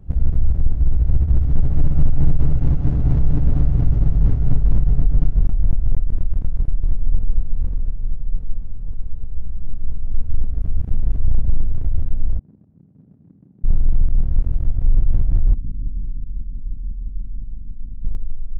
This sound is a UFO sound effect created from a waveform generator(can't remember which program I used). Nothing was thought out, sound was manipulated by ear. However, if you decide to use this in a movie, video or podcast send me a note, thx.